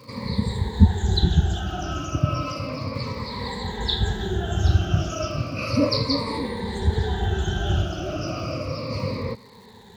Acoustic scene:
subway station